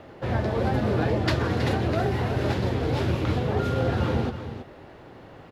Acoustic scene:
crowded indoor